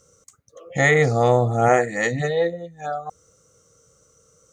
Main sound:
sigh